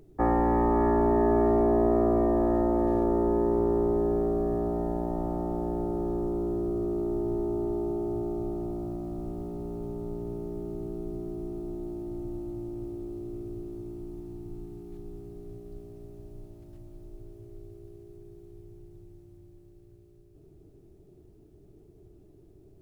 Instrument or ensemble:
grand piano